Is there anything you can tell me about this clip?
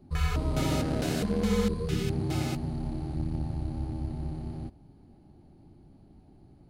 PPG 013 Non Harmonic Rhythm G#1
This sample is part of the "PPG
MULTISAMPLE 013 Non Harmonic Rhythm" sample pack. The sound is a
complex evolving loop in which the main sound element is a dissonant
chord that has its amplitude modulated by an LFO
with rectangular shape. The result is a sort of rhythmic sound or
melody. In the sample pack there are 16 samples evenly spread across 5
octaves (C1 till C6). The note in the sample name (C, E or G#) does not
indicate the pitch of the sound but the key on my keyboard. The sound
was created on the PPG VSTi. After that normalising and fades where applied within Cubase SX.
experimental, multisample, ppg, rhythmic